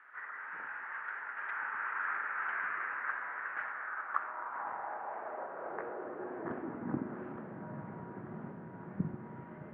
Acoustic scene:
residential area